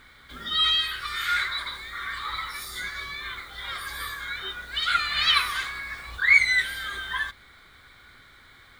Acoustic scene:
residential area